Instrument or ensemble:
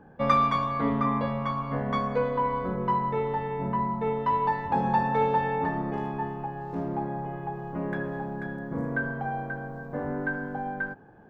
solo piano